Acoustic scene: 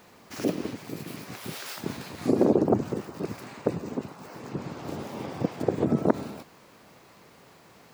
residential area